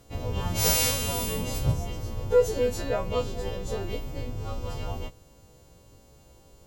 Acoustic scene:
bus